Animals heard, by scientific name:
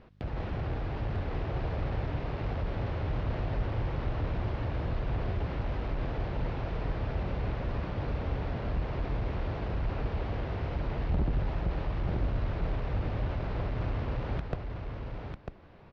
Tettigonia viridissima